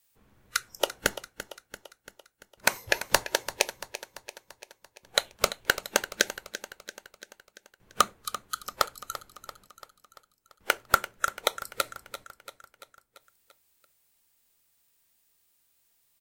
Teeth Snapping
Me chomping down in front of my mic. I needed a sound for mouths forming out of a wall and biting at people but missing.
chew, chomp, crunch, snapping